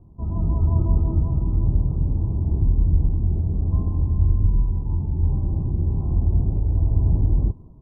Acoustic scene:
car